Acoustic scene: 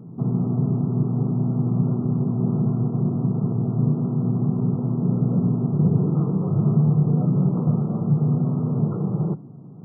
bus